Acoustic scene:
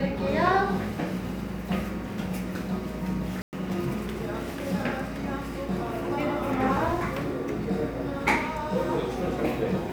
cafe